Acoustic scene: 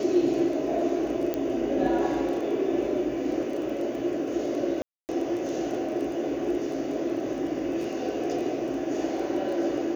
subway station